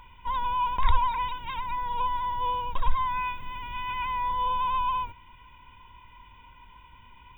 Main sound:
mosquito